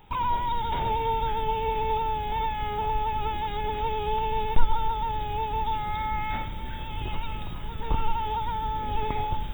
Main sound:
mosquito